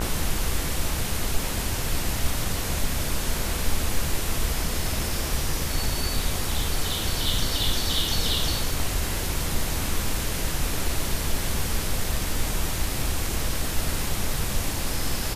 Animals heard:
Black-throated Green Warbler, Ovenbird